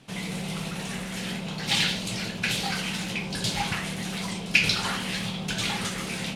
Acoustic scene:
restroom